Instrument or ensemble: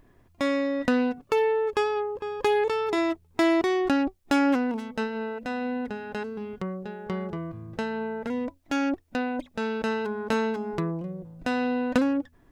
acoustic guitar